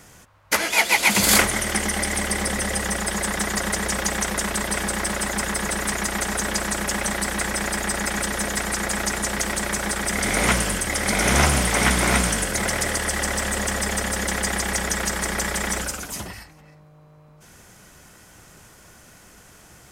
The diesel engine of a Citroën Jumpy 2010 2.0 HDI starting, idling, revving and stopping. Recorded with a Zoom H1n in the Swedish winter with a temperature below zero.
Podcaster working with Swedish motorsports podcast Driftpodden